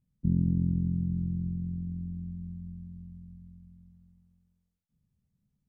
First octave note.
bass, multisample, electric, guitar